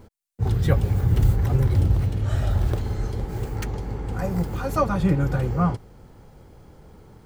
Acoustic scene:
car